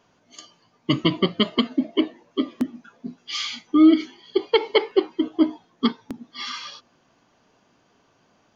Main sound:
laughter